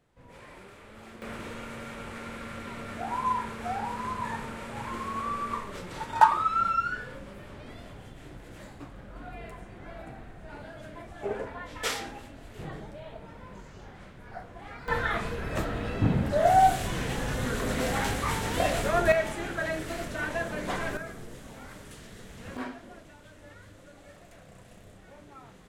India small street neighbourhood voices
India , Kolhapur the ambiance of a small street. Voices, housework noises.
Schoeps ORTF